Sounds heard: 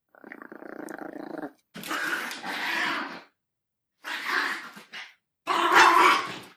growling, animal